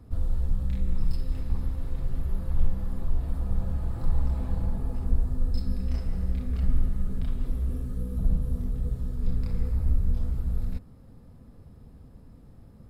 slowed voices scratches and pops
layers of droning male vocal slowed down and looped with various pops, scratches, and thumps run through an assortment of guitar pedals including reverb, harmony, echo, delay, etc...